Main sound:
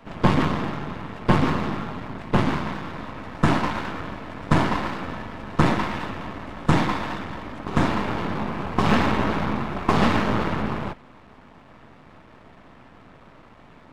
hammer